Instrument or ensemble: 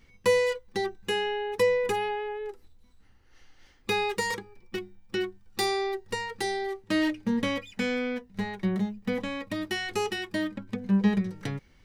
acoustic guitar